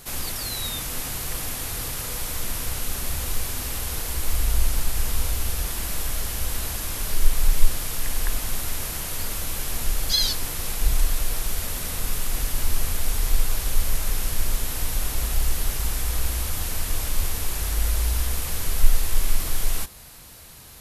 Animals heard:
Eurasian Skylark, Hawaii Amakihi